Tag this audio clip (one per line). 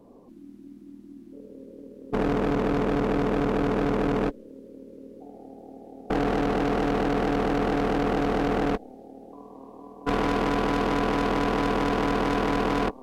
Kulturfabrik
Synthesizer